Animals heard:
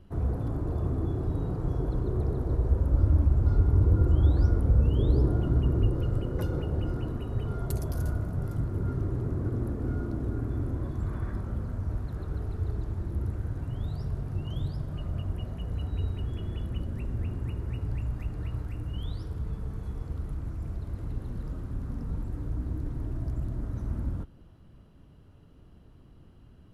Black-capped Chickadee, Canada Goose, Northern Cardinal, Song Sparrow